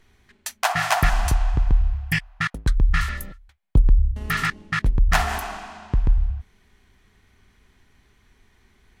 TechOddLoop3 LC 110bpm
Odd Techno Loop
loop, odd, techno